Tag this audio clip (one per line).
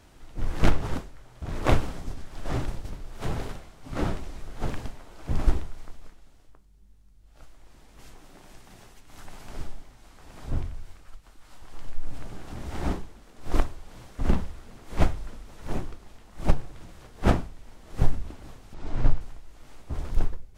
bed
covers
flap
flapping
usi-pro